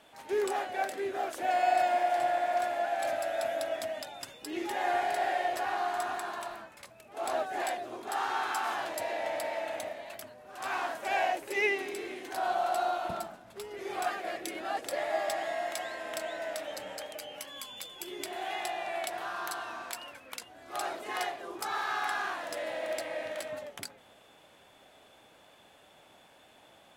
Protests in Chile 2019 Protesters singing "Piñera asesino igual que Pinochet" in Plaza de la dignidad. December 13, 2019.